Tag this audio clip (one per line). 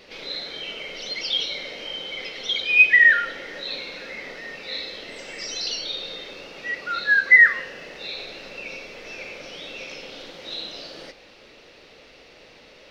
pirol
field-recording
forest
nature
oriole
bird
spring
birdsong